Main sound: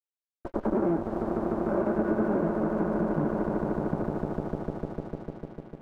throat clearing